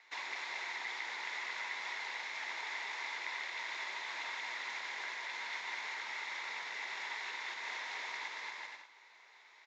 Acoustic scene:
park